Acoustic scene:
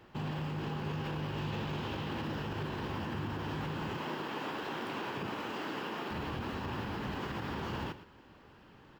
residential area